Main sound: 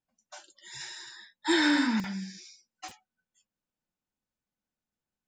sigh